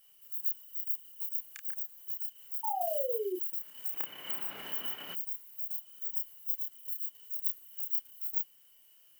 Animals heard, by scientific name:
Platycleis intermedia